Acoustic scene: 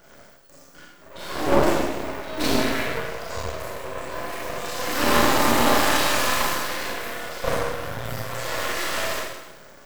restroom